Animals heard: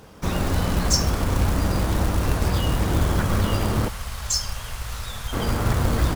Rufous-capped Warbler